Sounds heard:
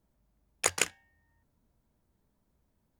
camera, mechanisms